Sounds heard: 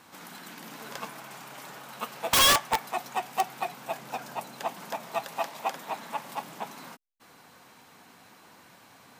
chicken and rooster, fowl, livestock and farm animals and working animals, animal